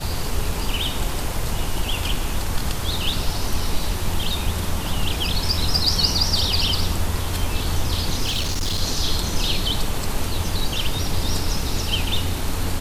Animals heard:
Black-throated Blue Warbler, Indigo Bunting, Ovenbird, Red-eyed Vireo, Yellow-rumped Warbler